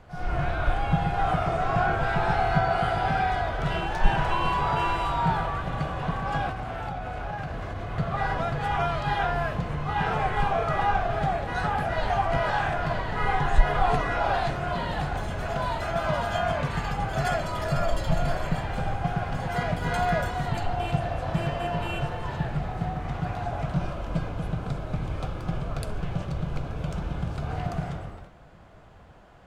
Celebration after Pittsburgh Penguins hockey game.